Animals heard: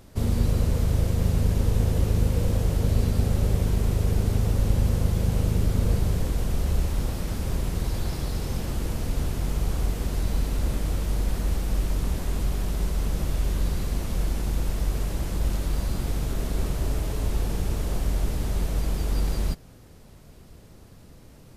Hermit Thrush, Magnolia Warbler, Yellow-rumped Warbler